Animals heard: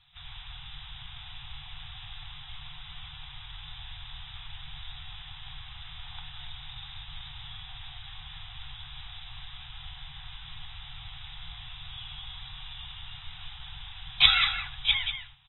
Black-throated Green Warbler, Purple Finch, Winter Wren